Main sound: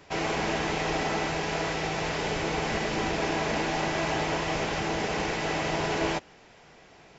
fan